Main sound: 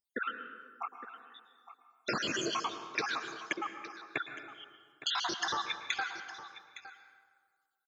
cough